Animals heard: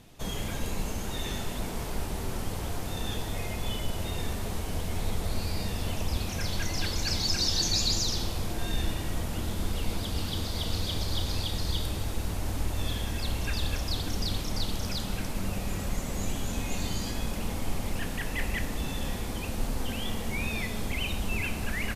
American Robin, Black-and-white Warbler, Black-throated Blue Warbler, Blue Jay, Chestnut-sided Warbler, Ovenbird, Rose-breasted Grosbeak, Scarlet Tanager, Wood Thrush